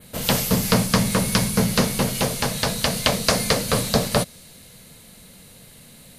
Bootje bikken 1
Two friends are removing the rust from an iron boat with a hammer and a kind of sanding machine. I'm approaching them with my Edirol R-09 recording the noise they make.
nature, field-recording, noise, tools, machine, percussive, work